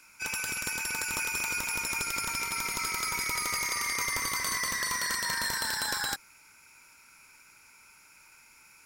Metal water bottle SFX - percussive pitch fall
Processing a recording from this pack to create a percussive sound that slowly falls in pitch.
Effect, Percussive, Percussion, Dark, Eerie, Pitched, Fall